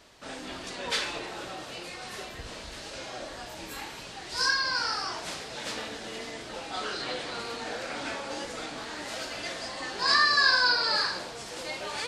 nyc esb mcdonalds
Inside the McDonald's across from the Empire State Building in New York City recorded with DS-40 and edited in Wavosaur.
field-recording, new-york-city, urban, ambiance